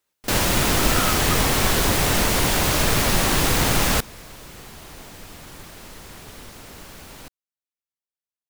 Female screaming in fear.
Female, Loud, Scream